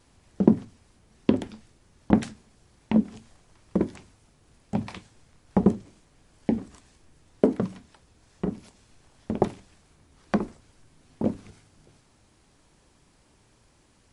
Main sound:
footsteps